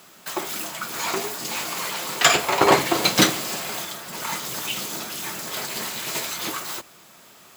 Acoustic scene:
kitchen